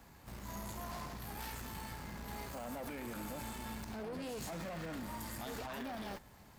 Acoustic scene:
restaurant